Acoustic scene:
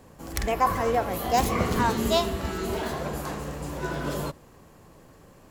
cafe